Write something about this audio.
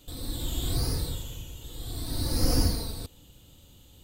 hmmmm, pulse wave setting..... and envelope's. w00t.
flyby, whoosh, sfx, synth, space, micron